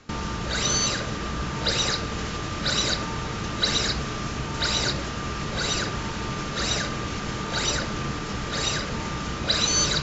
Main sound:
slide rail